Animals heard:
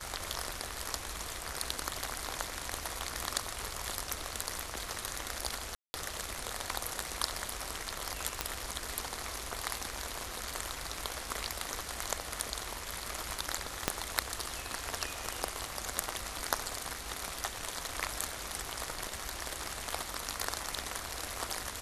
Baltimore Oriole